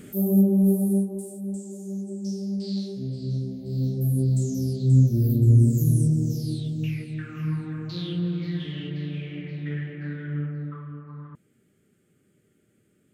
soft pad line with synth delay.
strings, techno